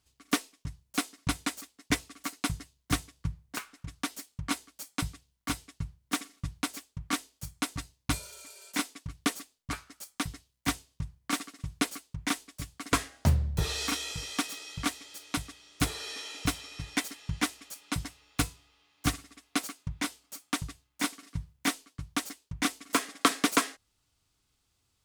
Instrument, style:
drum kit, neworleans